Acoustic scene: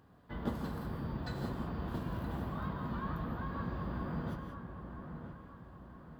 street